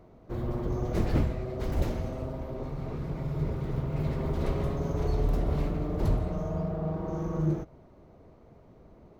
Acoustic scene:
bus